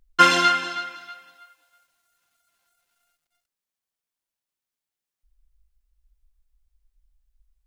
Generic unspecific arftificial sound effect that can be used in games to indicate something was achieved or a message with good news happened
game, achievement, effect